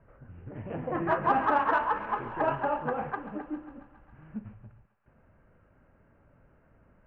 Small group of people laughing 1
Small group of people chuckling.
Recorded with zoom h4n.
chuckle, female, group, human, laugh, laughing, laughs, male, people